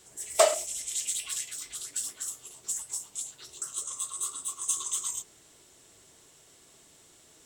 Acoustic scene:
restroom